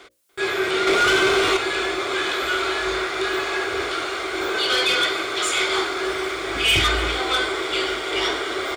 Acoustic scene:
subway